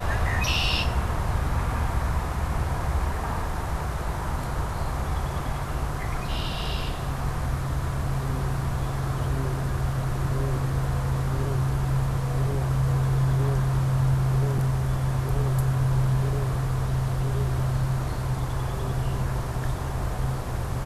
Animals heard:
Red-winged Blackbird